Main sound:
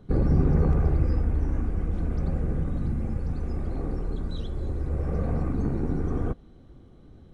helicopter